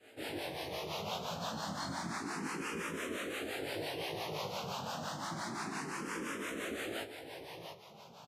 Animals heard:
Red-eyed Vireo